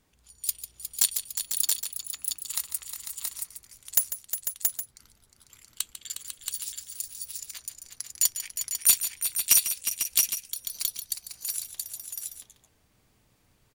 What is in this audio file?
Handling large coins
(Recorded at studio with AT4033a)